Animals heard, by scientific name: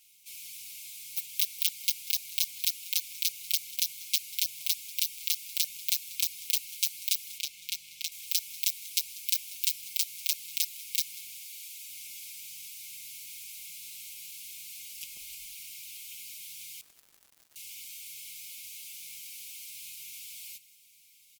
Poecilimon propinquus